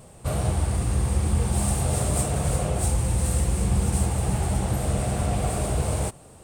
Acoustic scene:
bus